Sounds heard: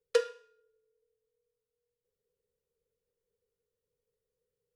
cowbell, bell